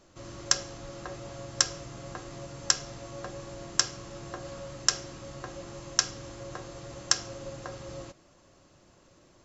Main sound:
valve